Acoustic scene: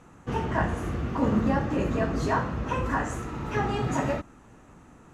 subway station